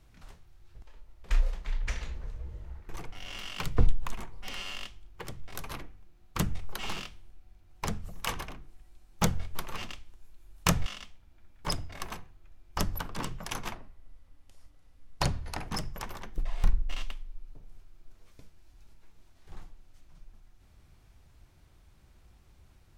puertas y cerraduras crujientes
attempting to unlock an old creaking wooden door
creaking, doors, unlocking, wooden